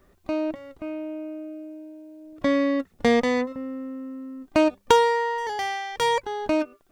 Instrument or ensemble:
acoustic guitar